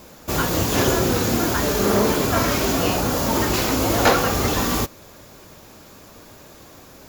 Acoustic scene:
restaurant